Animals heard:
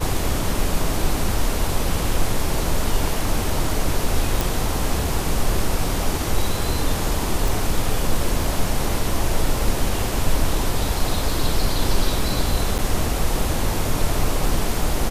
Black-throated Green Warbler, Ovenbird